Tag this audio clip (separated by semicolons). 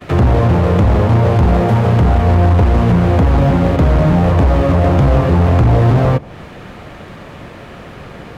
platformer; electronic; music; synth; ndnn; 80s; miamivice; retrowave; 90s; indiedev; electro; song; gaming; games; gamedev; retro; Synthwave; techno; hotline-miami; video-game; action; NeitherDaynorNight; adventure; soundtrack; indiegame